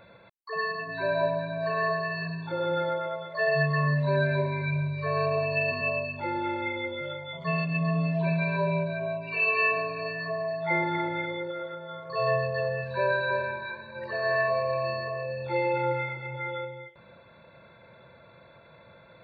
Audacity effects on tone and noise.
Forgiveness is a strength.
Audacity, Basic, Bing, Bong